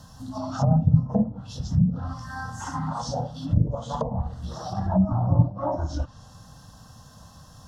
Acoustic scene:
crowded indoor